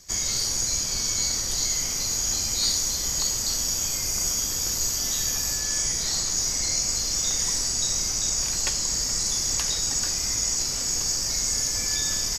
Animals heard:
Cinereous Tinamou, Hauxwell's Thrush